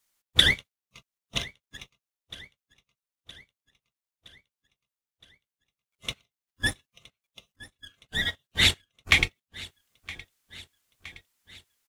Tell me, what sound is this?
Opening and closing an aluminium bottle cap. Recorded in Samson Go Mic. Post-processed in Audition.
Recorded by Joseph